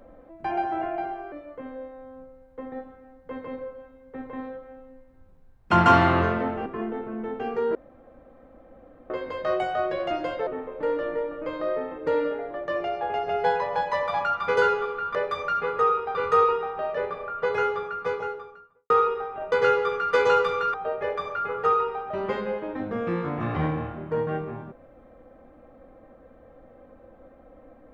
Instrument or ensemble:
solo piano